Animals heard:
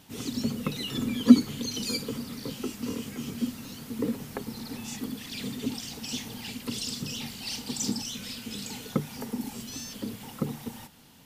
Gray-backed Camaroptera, White-headed Buffalo-Weaver